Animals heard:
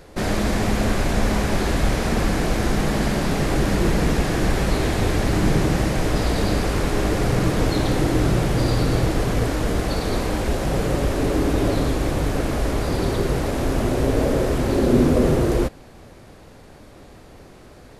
American Goldfinch